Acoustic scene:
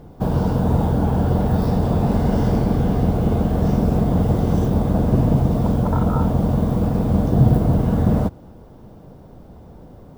car